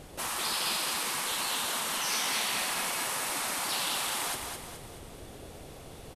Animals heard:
Red-eyed Vireo, Veery